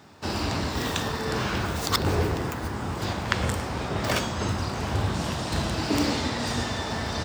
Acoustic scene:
residential area